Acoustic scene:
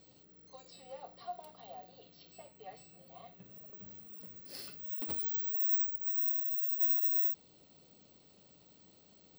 kitchen